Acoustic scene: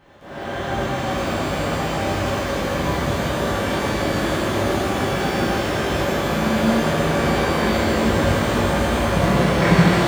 street